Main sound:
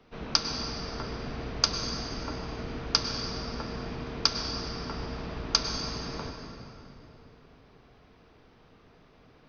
valve